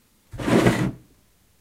drawer. open
cabinet drawer opening